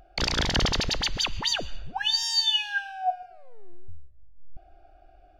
Cat Meow
This sound is made using the OP-X Synthesis with some added reverb.
4x4-Records, Bass, Clap, Drum, Dubstep, EDM, Electro, House, J, Kick, Lee, Music, Open, Stab, Synths